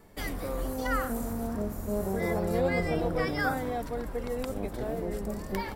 ambiance in a park (Alameda de Hercules, Seville), with voices of adults and kids playing. Edirol R09 internal mics
ambiance, city, field-recording, park, playground, sevilla